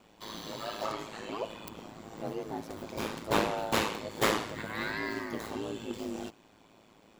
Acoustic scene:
cafe